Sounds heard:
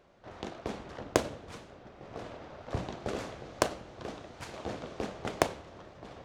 fireworks, explosion